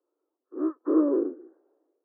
Pigarro Bravo
Vocais, Pigarro, Bravo